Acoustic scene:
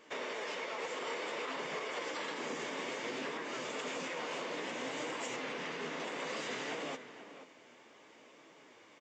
subway